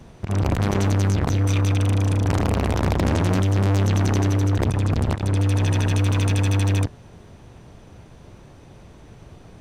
Bubbling Drone
A chaotic bubbly drone, feeding in on itself
Evolving filters morphing a distorted vco
This is lfo modulating another, it mashes up and creates irregular chaotic patterns
This sound is part of the Intercosmic Textures pack
Sounds and profile created and managed by Anon